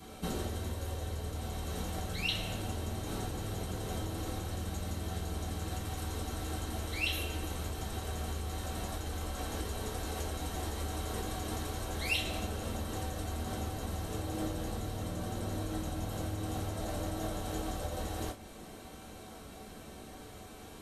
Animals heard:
Great Crested Flycatcher